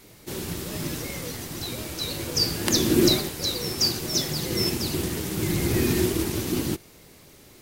Recorded with cell.
Early summer, czech wood outside the camp, early evening ambiance